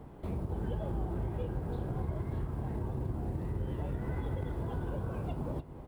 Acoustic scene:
residential area